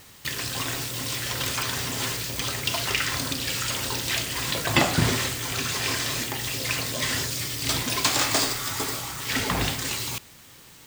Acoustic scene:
kitchen